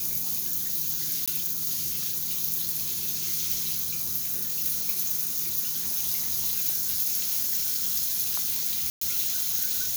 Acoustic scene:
restroom